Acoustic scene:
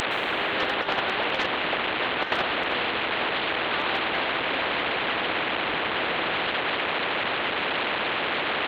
subway station